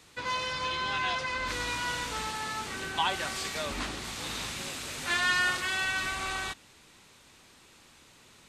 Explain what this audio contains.
washington steettrumpet
A street musician plays the trumpet on the corner of 4th St and Jefferson Drive recorded with DS-40 and edited in Wavosaur.
washington-dc, field-recording, travel, road-trip, summer, vacation